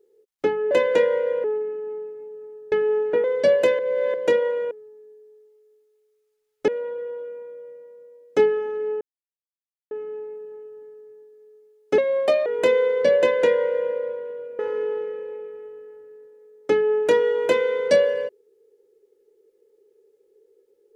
A bit of medieval various music that can be used for ambience in games or any other project.
Created by using a synthesizer and recorded with a Zoom H5. Edited with audacity.